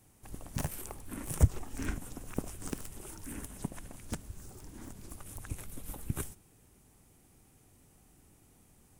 Recording of a horse grazing a grass in a field